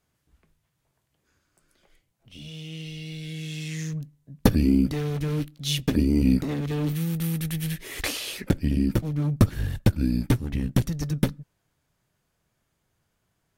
A bass beat of me Beatboxing
bass, dark, low, drum, hard, vocal, Beatbox, beat, Kick